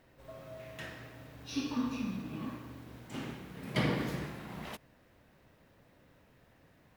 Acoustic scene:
elevator